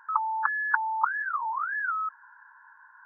I took some waveform images and ran them through an image synth with the same 432k interval frequency range at various pitches and tempos.
synth, loop, pattern, image